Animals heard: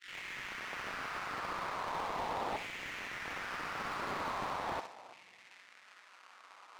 Golden-crowned Kinglet